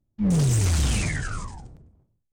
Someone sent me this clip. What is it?
Robot death2
explosion, electric, Robot, shock, alien